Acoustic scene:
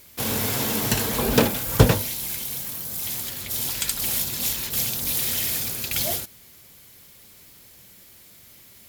kitchen